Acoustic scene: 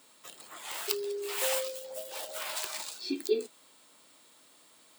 elevator